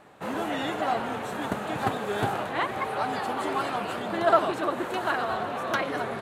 korea baseball
In the baseball-Stadium in Gwangju, Korea. A Game between KIA Tigers and the Team of LOTTE.
applauding, clapping, sport, game, binaural-recording, claps, field-recording, people, cheering, baseball, shouting, clap, cheers, applause, shout, applaud, crowd, audience, fans, group, cheer